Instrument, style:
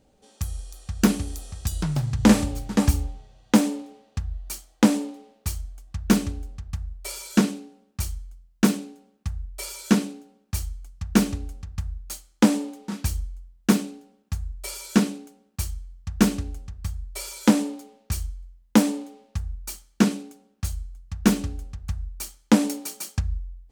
drum kit, funk